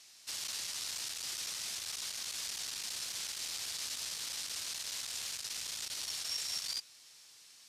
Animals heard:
Black-throated Green Warbler